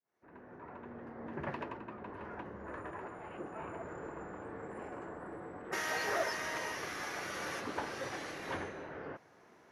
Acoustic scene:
bus